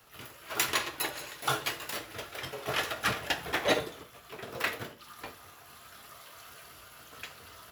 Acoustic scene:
kitchen